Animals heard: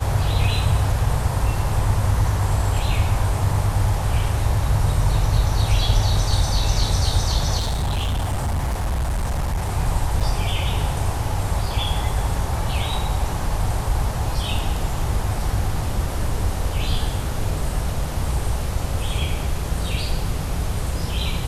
Ovenbird, Red-eyed Vireo